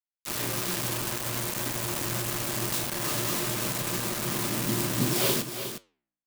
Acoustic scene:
subway